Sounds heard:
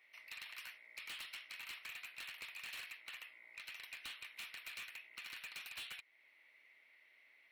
keyboard typing